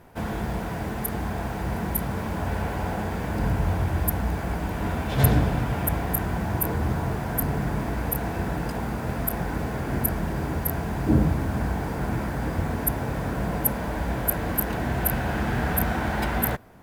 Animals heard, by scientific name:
Poecilimon antalyaensis